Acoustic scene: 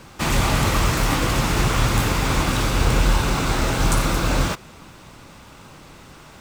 residential area